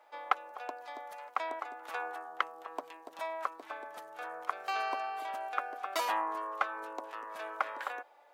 Keep At It loop
Recorded using Digitech JamMan Solo looping pedal. Electric/acoustic guitar and keyboard both plugged in. Layed down base track and then just played around, layering different tones.
slower paced. guitars meander through, playing off each other and the beat.
percussion, acoustic, original, loop, chill, guitar